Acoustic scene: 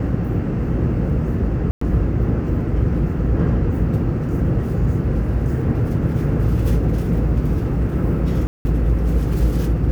subway